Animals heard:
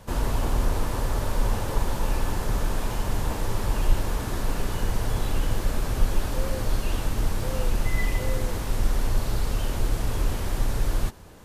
Blue Jay, Mourning Dove, Red-eyed Vireo